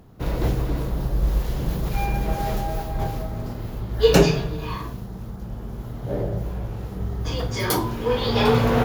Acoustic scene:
elevator